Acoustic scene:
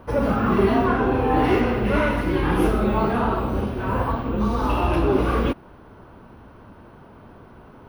crowded indoor